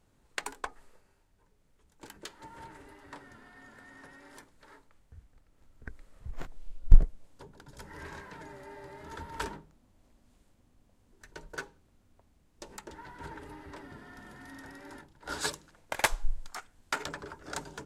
cassette being loaded into deck 1
Cassette being loaded into cassette deck.
casette-tape, noise, tape